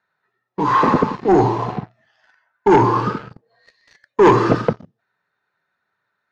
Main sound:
sneeze